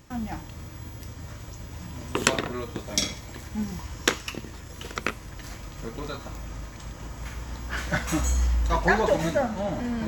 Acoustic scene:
restaurant